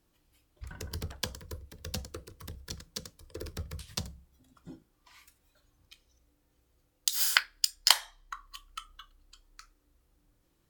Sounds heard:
keyboard typing